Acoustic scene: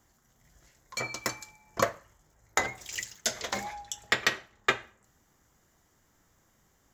kitchen